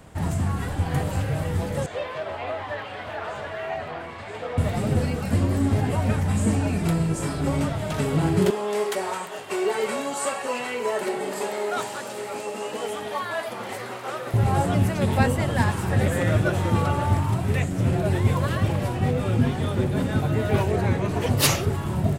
Caminando en Tianguis 2
Walking through the Tianguis (Market) in méxico city. Salesman.
atmosphere, market